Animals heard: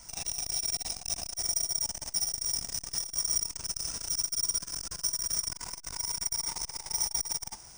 Black-faced Antthrush, Cobalt-winged Parakeet, Green Ibis